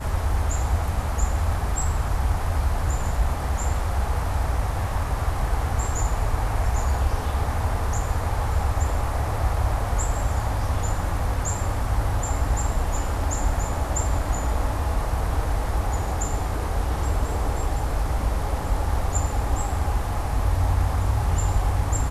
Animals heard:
Black-capped Chickadee